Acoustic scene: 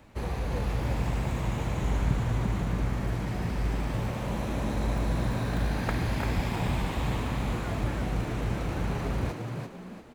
street